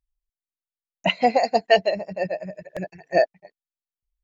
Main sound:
laughter